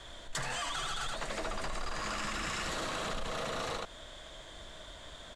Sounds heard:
engine starting, bus, motor vehicle (road), vehicle, engine